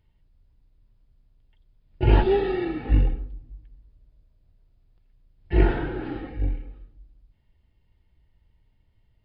A lion ROAR make with a simply filter